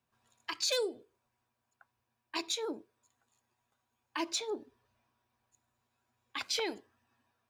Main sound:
sneeze